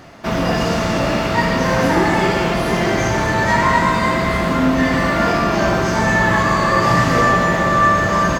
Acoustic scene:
cafe